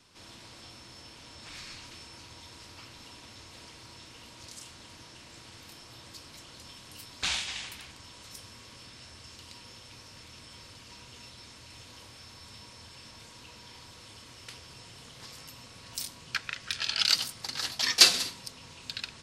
ER Vendingmachine
Vending machine sequence in outdoor "lounge" at the hospital emergency room recorded with DS-40.